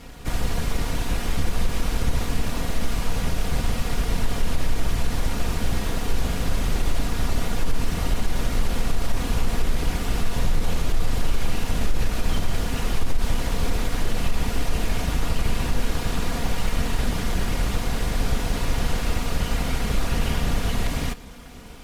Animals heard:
American Robin